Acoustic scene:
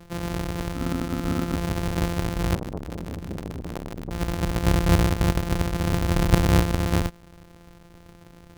car